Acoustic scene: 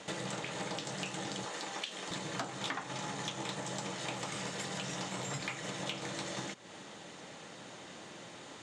kitchen